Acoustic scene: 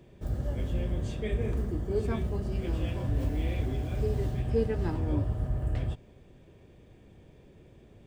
crowded indoor